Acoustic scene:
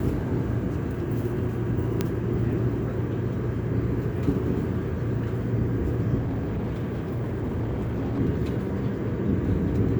subway